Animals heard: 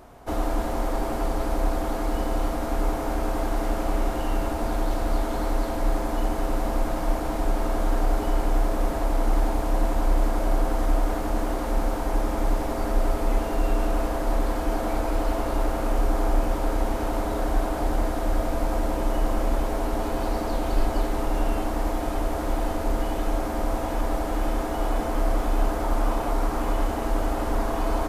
Common Yellowthroat, Red-breasted Nuthatch, Red-winged Blackbird